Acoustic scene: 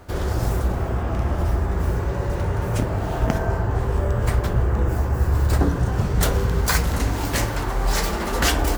elevator